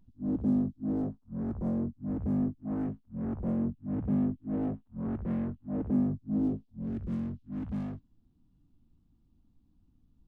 bass resample 6
crazy bass sounds for music production